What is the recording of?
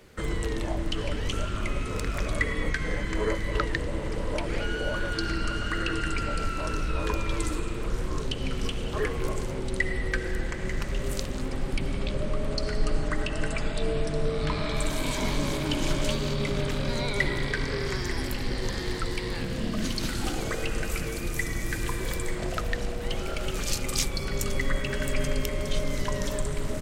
An old sound I created for the haunted house I am the audio design guy for, a walk thru a dark creepy cave with lots of eery sounds happening all throughout.
We dont use this audio piece anymore so ENJOY! I use Adobe Audition 3
ambient, dripping, cave, creepy, horror